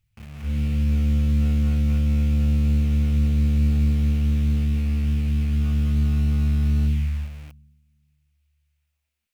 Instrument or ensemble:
contrabass